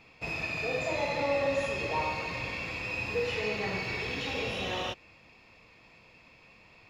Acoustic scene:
subway station